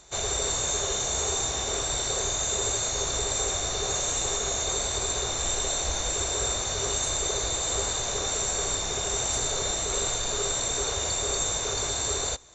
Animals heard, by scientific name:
Boana faber